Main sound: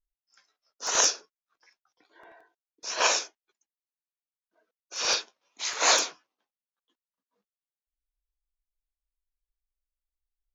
sniff